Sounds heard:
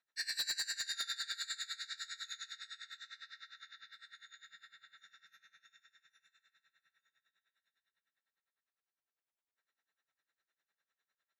chime, bell